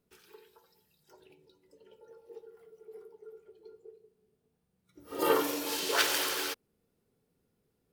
Toilet Flushes
This is a recording of a toilet flushing multiple times.
Effects: noise removal, basic EQ to clean it up